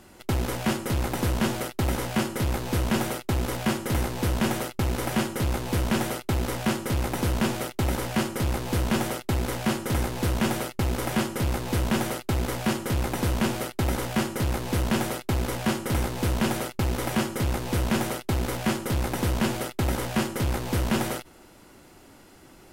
I used BDX for the kick, sent through Disto-FX and various EQ plugins.
Cymbalistic was used for the hihats, with further EQ and gating placed on it.
The snare was from a free sample pack (I can't remember the name of) sent through a resonator, EQ plugins and some soft-clippers to give it a bigger sound.
Clipmax was used on the master channel.